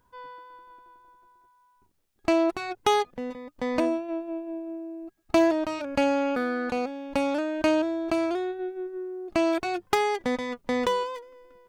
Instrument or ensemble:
acoustic guitar